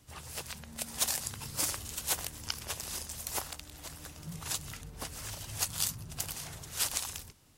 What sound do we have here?
Footsteps, Dry Leaves, A
Raw audio of footsteps through dry crunching leaves in a garden, with some background ambience including a passing airplane.
An example of how you might credit is by putting this in the description/credits: